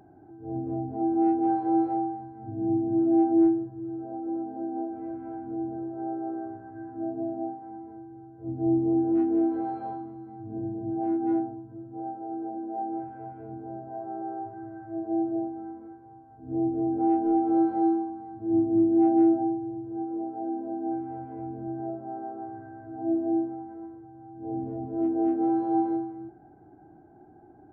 born free
Undulating Synth pad processed through Metasynth.
ElectronicAmbientDrone, Synth, Pad